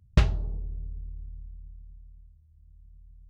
BD22x16-MLP-O~v15
A 1-shot sample taken of an unmuffled 22-inch diameter, 16-inch deep Remo Mastertouch bass drum, recorded with an internally mounted Equitek E100 close-mic and two Peavey electret condenser microphones in an XY pair. The drum was fitted with a Remo suede ambassador batter head and a Remo black logo front head with a 6-inch port. The instrument was played with a foot pedal-mounted nylon beater. The files are all 150,000 samples in length, and crossfade-looped with the loop range [100,000...149,999]. Just enable looping, set the sample player's sustain parameter to 0% and use the decay and/or release parameter to fade the cymbal out to taste.
Notes for samples in this pack:
Tuning:
LP = Low Pitch
MLP = Medium-Low Pitch
MP = Medium Pitch
MHP = Medium-High Pitch
HP = High Pitch
VHP = Very High Pitch
drum, velocity